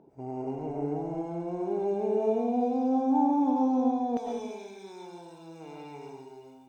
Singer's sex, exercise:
male, scales